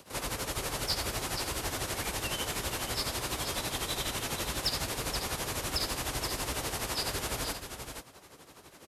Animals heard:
Eastern Phoebe